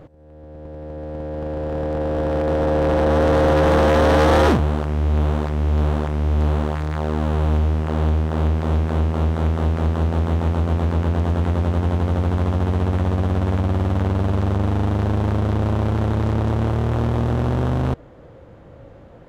make noise 0-coast sound